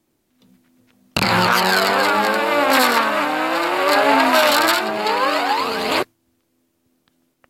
Zipper + fart feel. Gravador na corda da guitarra
The sound of my phone scratching my guitar string while recording.
acoustics, Guitar, Phone, Recorder, Strings